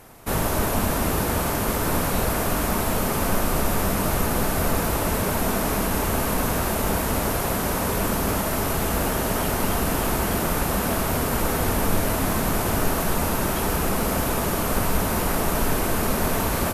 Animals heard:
Rock Wren